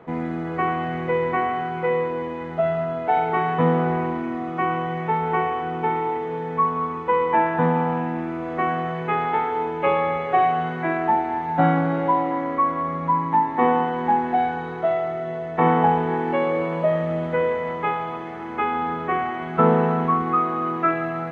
sunny theme
A short calm piano musical theme suitable for using as a soundtrack to a game or a movie scene.
calm, film, piano, relaxing, score, soundtrack, sunny, theme